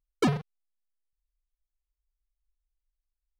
Block - [Rpg] 1
rpg, game-sfx, fx, efx, free, game, sound-effect, guard, sfx, shield, ct, prevent, block, sound-design